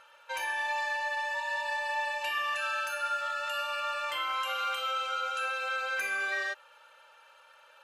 Mysterious World - Glittering Crystals
The ever colder days have inspired me to create this musical mood. You can also imagine the snowy landscape glistening in the moonlight. I composed it in MuseScore.